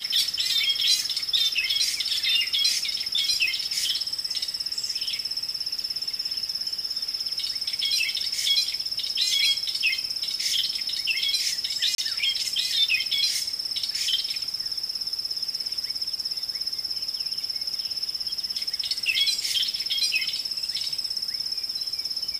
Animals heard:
Fork-tailed Drongo